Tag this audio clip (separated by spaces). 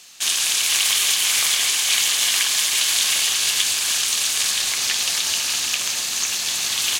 kitchen pan frying